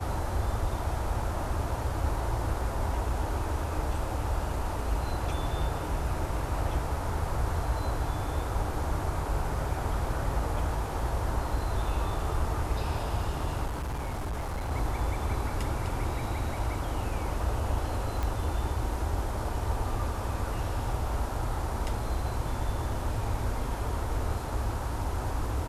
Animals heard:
Black-capped Chickadee, Northern Cardinal